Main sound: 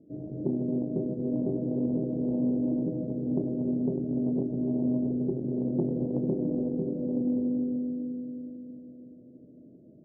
slide rail